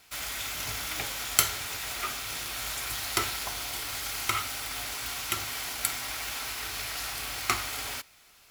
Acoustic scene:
kitchen